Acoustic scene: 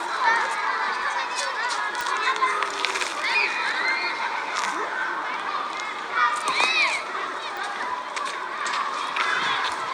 park